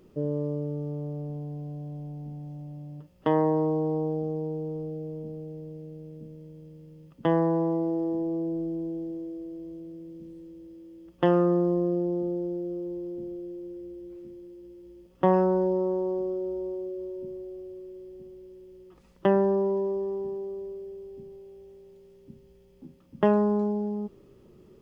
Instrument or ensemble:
electric guitar